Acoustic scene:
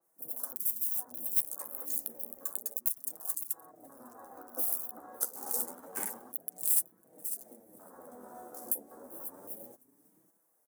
cafe